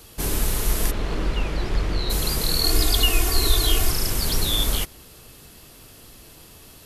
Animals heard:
Eurasian Skylark